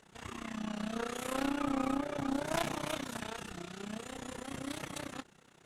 Drift race car, Donut
Close proximity, from idling pack, performance car starts, immediately executes a 1080-degree donut, and travels to distant first corner. Revs and squeals.
Stereo XY coincident pair, 44k1Hz@16-bit
Recorded at Hampton Downs Motorsport Park & Events Centre, Dec 3, 2022.
Event: Mad Mike's Summer Bash.